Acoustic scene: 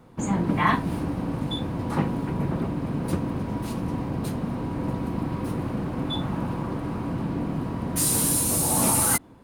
bus